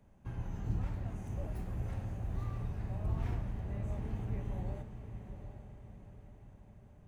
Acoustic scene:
bus